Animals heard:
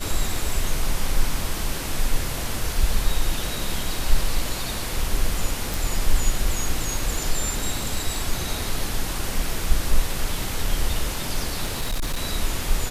Golden-crowned Kinglet, Mountain Chickadee